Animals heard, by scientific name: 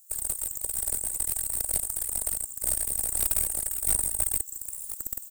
Tettigonia viridissima